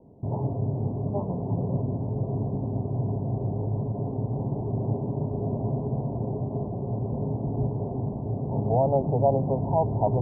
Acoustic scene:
car